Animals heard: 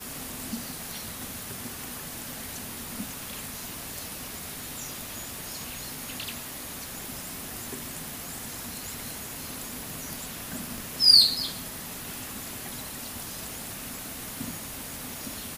Mocking Cliff-Chat